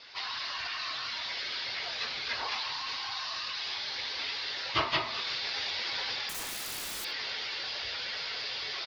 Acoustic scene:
kitchen